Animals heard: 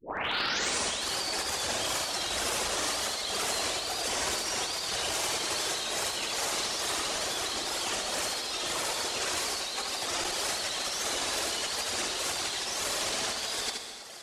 American Goldfinch